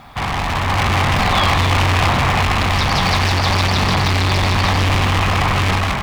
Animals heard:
Red-winged Blackbird, Swamp Sparrow